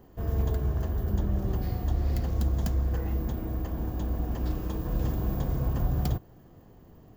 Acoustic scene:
bus